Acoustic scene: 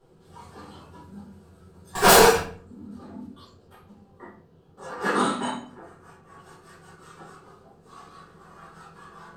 kitchen